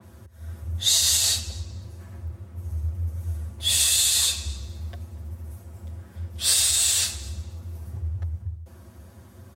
sound made by a person to request silence in the library.
UPF-CS13, campus-upf, silent